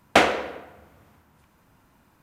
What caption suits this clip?
I stomped my feet in a concrete stairwell.
stamp, stomp, hit, reverb, foot, stairwell, concrete